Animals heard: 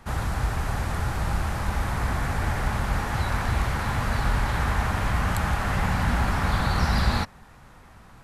Common Yellowthroat